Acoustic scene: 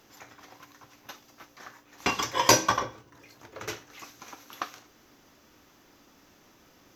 kitchen